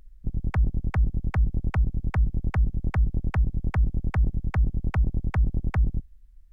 Psytrance Kick and Bass Loop